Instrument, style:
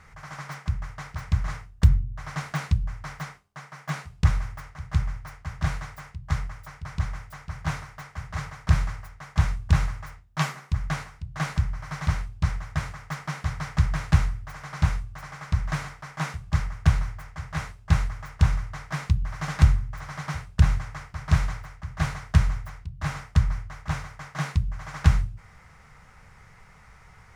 drum kit, jazz